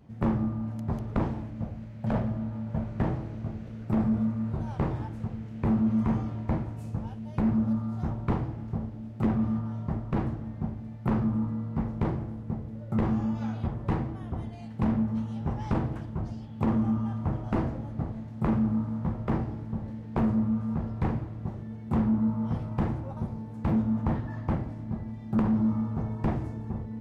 Drums and gon in a buddhist monastery
Percussion "Loop" with drum and gong in a buddhist monastery in Lao. Some people talk in the background
gong, beat, loop, rhythm, religion, monastery, drum